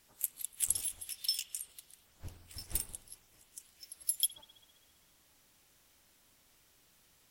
Key noises
Keys noises/shaking. Recorded in audacity in mono (My First Upload!!!)
home, keys